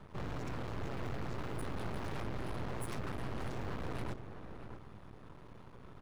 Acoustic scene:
car